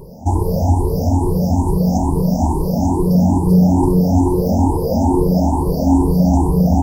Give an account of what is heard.
Urban Atmos leaves lawnmover in distance
Suburban atmos with wind through trees and a lawnmower in distance